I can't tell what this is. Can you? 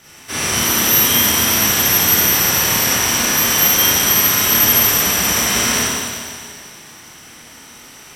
Malesia, sademetsä, viidakko / Malaysia, rainforest, jungle, noisy crickets, waterfall in the bg
Sirkat sirittävät voimakkaasti, välillä vihlovaa siritystä, vesiputous kohisee taustalla.
Paikka/Place: Temple Park -luonnonpuisto / Temple Park, Nature reserve
Aika/Date: 11.05.1991
Aasia, Asia, Field-Rrecording, Finnish-Broadcasting-Company, Soundfx, Tehosteet, Yle, Yleisradio